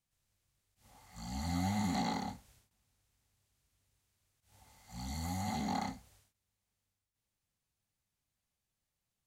a man who snores so the whole house shakes